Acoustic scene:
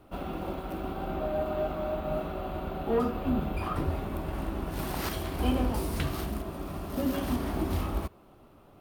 elevator